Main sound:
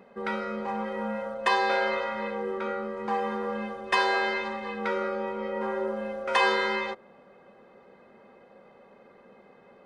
bell